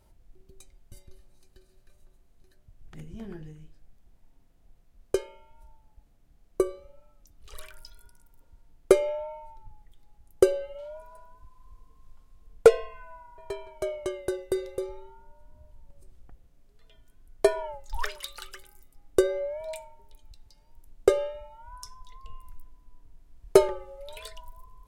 While washing up my kitchen objects I discovered this interesting effect I've been always smiling at. Put some water into a boiling pan and move it while u tickle it with some hard object.
So funny.